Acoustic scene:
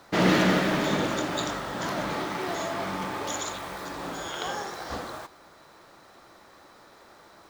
residential area